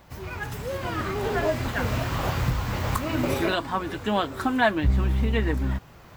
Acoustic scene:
park